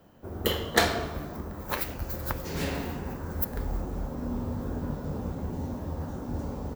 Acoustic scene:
elevator